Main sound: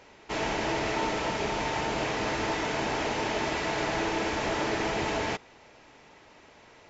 fan